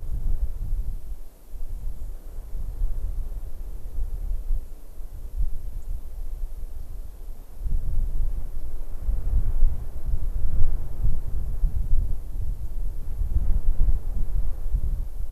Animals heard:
White-crowned Sparrow